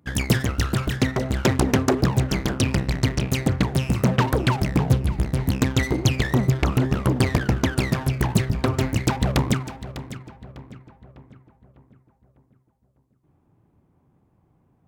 130 BPM arpeggiated loop - C2 - variation 3
This is a 130 BPM 6 bar at 4/4 loop from my Q Rack hardware synth. It is part of the "Q multi 005: 130 BPM arpeggiated loop" sample pack. The sound is on the key in the name of the file. I created several variations (1 till 6, to be found in the filename) with various settings for filter type, cutoff and resonance and I played also with the filter & amplitude envelopes.